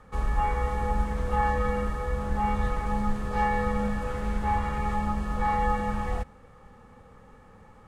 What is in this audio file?
Churchbells near a youthcentre. Not exciting, but still worth recording. Shure WL-183 microphones, FEL preamp into R-09HR recorder.
bells, church, church-bells, field-recording